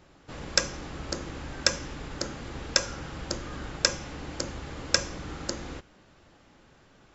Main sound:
valve